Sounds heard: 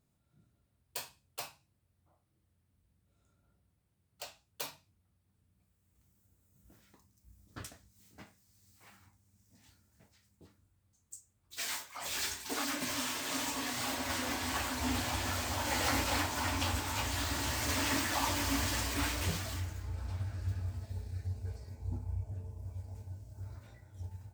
footsteps, light switch, running water